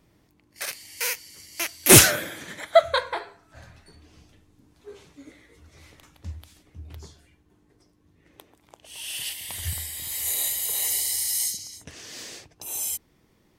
07 Blowing a Ball
This is a recording of a girl blowing up a rubber ball. It was recorded at home using a Studio Projects C1.